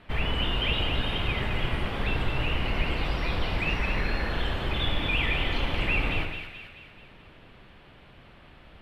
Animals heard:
American Robin